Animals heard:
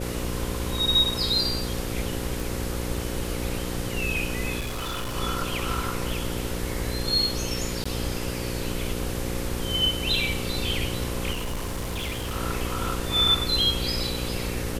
Common Raven, Hermit Thrush, Western Tanager